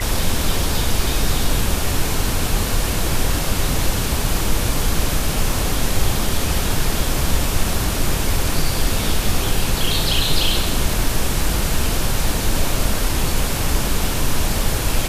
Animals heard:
Mourning Warbler, Ovenbird